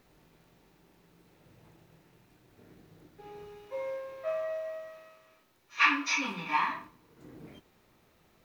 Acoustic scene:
elevator